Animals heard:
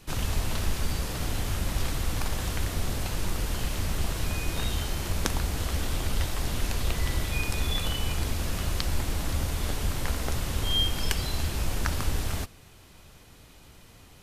Hermit Thrush, Ovenbird